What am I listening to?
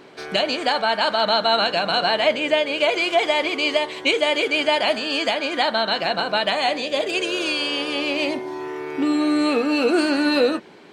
Carnatic varnam by Ramakrishnamurthy in Kalyani raaga
Varnam is a compositional form of Carnatic music, rich in melodic nuances. This is a recording of a varnam, titled Vanajakshiro, composed by Ramnad Srinivasa Iyengar in Kalyani raaga, set to Adi taala. It is sung by Ramakrishnamurthy, a young Carnatic vocalist from Chennai, India.
carnatic, carnatic-varnam-dataset, compmusic, iit-madras, music, varnam